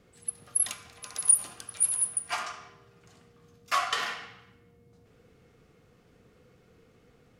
A 2 wheel hand truck rolled past microphone and put upright.
Recorded with AKG condenser microphone M-Audio Delta AP